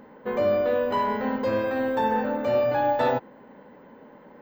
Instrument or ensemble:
solo piano